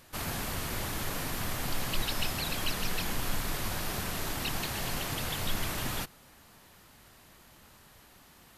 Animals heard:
Gray-crowned Rosy-Finch, White-crowned Sparrow